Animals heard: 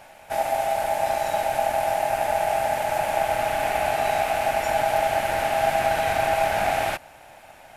Blue Jay